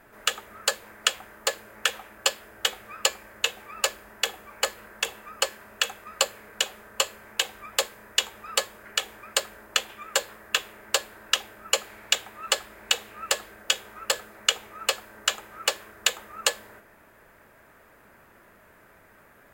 Käkikello, kello, tikitys / Old cuckoo clock in a room, ticking, squeaks
Vanha käkikello, kello käy, tikittää huoneessa, kellon vinkuvää käyntiä, vinkaisuja.
Paikka/Place: Suomi / Finland / Nummela
Aika/Date: 01.01.1992